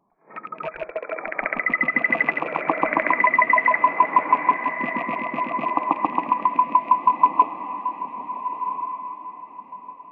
wood bird 2
wood sample set transformation
wood, percussion